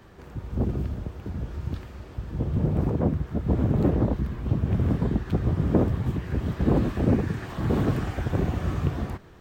A stroll through an industrial estate
A walk on a windy day through an industrial estate
Road, beeps, estate, industrial, general-noise, Cars